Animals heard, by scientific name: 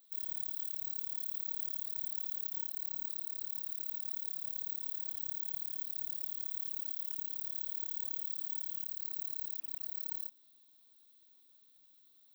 Anelytra tristellata